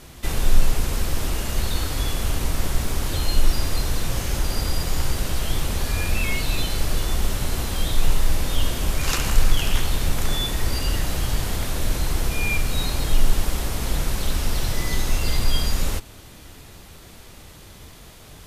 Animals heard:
Black-throated Green Warbler, Hermit Thrush, Ovenbird, Red-eyed Vireo, Scarlet Tanager